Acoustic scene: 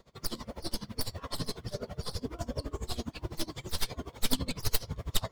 park